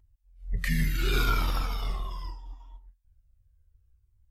Monster Growl 01
The growl of a monster.
growl, zombie, scary, horror, monster, creepy